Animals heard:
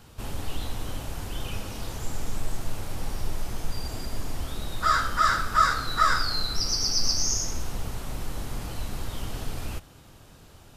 American Crow, Black-throated Blue Warbler, Black-throated Green Warbler, Blackburnian Warbler, Eastern Wood pewee, Red-eyed Vireo, Scarlet Tanager